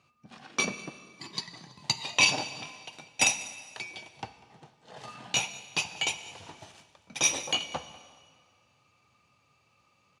Glasses Kitchen IO
A kitchen kind of sound i made by putting some cups, glasses and other stuff onto a table and then randomly pushed them against each other.
ambience, athmo, cups, glass, glasses, home, kitchen